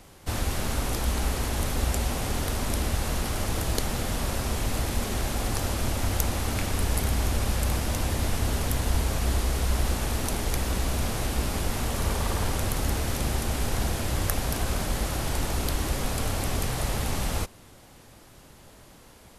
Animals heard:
Downy Woodpecker